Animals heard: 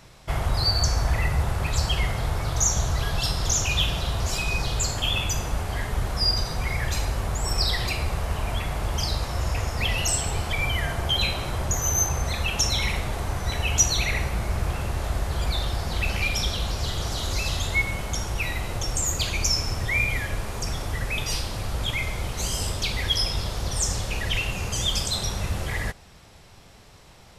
Gray Catbird, Ovenbird